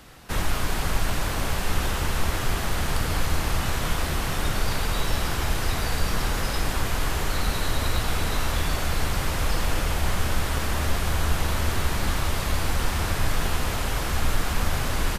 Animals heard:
Winter Wren